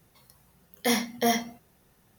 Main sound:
cough